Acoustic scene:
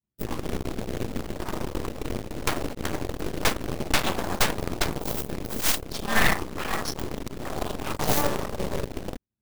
elevator